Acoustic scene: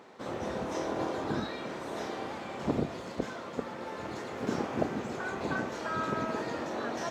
street